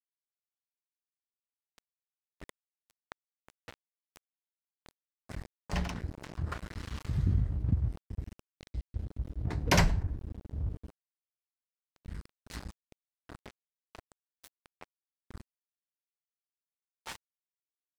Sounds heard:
door open close, footsteps